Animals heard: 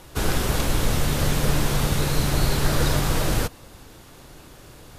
Black-throated Blue Warbler